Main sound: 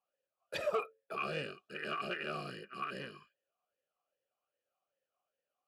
throat clearing